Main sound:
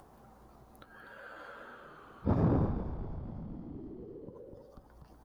sigh